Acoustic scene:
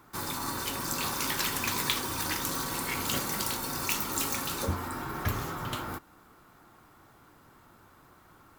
restroom